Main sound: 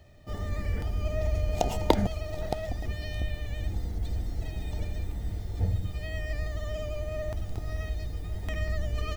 mosquito